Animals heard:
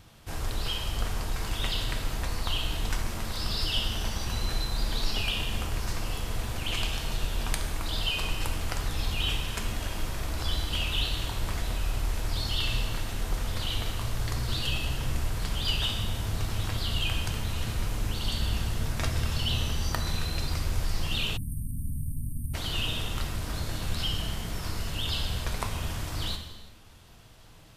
Black-throated Green Warbler, Red-eyed Vireo